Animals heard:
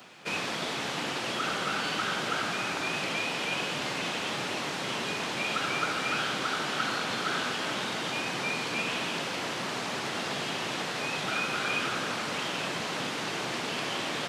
American Crow, Red-eyed Vireo, Tufted Titmouse